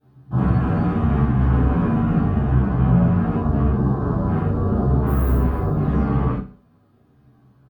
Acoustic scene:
street